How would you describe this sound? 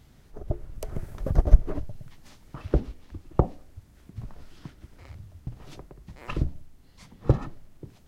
the sound of squeaky floorboards in a house in london
house, squeaky, floorboards, squeaking, walking, squeak, creaky, london, floor